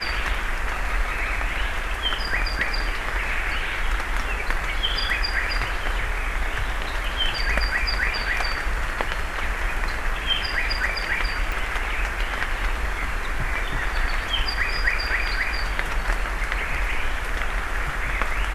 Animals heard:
Apapane, Hawaii Elepaio